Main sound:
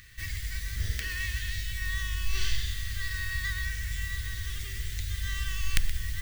mosquito